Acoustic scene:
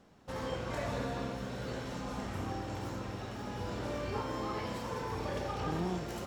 cafe